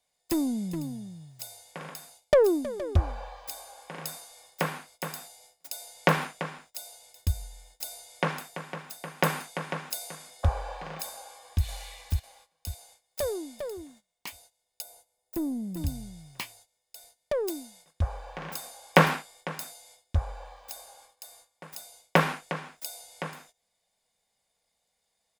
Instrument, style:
drum kit, jazz